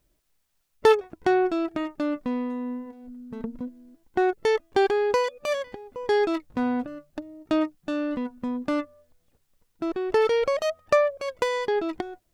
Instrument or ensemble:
acoustic guitar